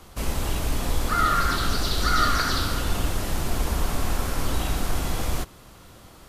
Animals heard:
American Crow, Ovenbird, Red-eyed Vireo